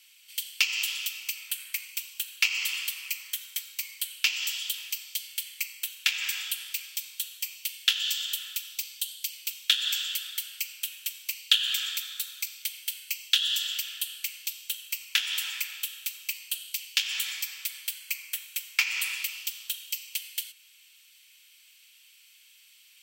DM 66 DRUMS ONEDROP PROCESSED
DuB HiM Jungle onedrop rasta Rasta reggae Reggae roots Roots
DuB, HiM, Jungle, onedrop, rasta, reggae, roots